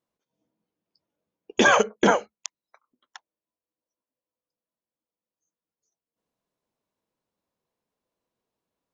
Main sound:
cough